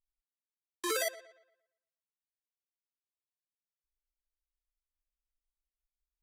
A success sound made by FLStudio with no reverb. Can be used for a computer sound when you do something right or ortherstuff like that.